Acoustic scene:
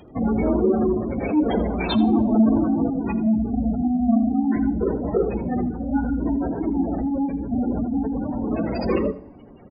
crowded indoor